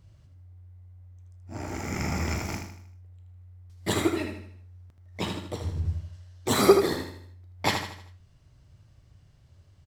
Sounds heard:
cough, respiratory sounds